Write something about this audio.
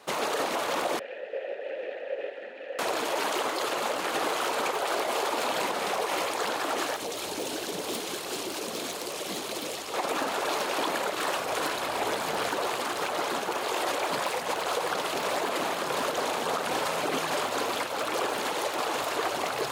Water leak in London 2
A pipe busted in South East London letting plenty of water come off. This is the raw recording with no post processing done whatsoever. You will also hear the cars that drove nearby while I was recording.